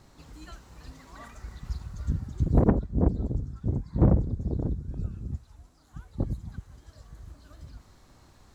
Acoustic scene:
park